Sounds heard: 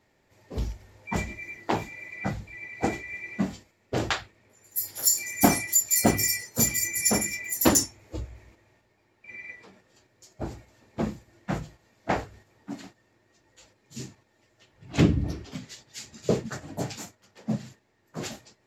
door open close, footsteps, keychain, phone ringing